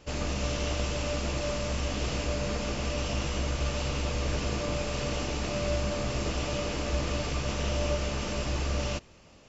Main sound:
fan